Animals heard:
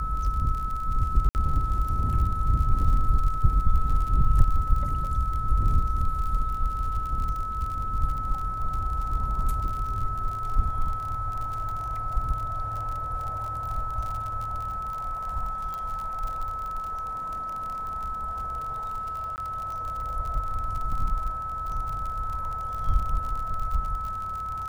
Blue Jay, Red-winged Blackbird, Swamp Sparrow